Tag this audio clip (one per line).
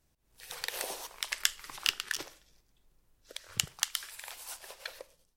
removing
field-recording
headphones
putting-on